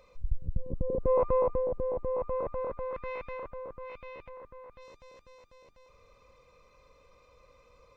Moog laughing
moog, voyager